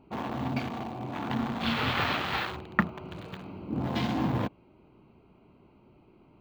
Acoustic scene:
elevator